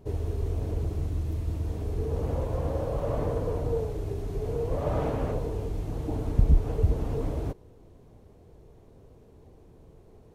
Howling wind through window in tower
Howling wind recorded in the tower at Nutfield Priory in Surrey, UK
howling, storm, gale, Wind, window